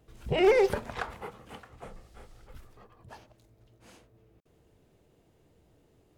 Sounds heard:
dog, domestic animals and pets, animal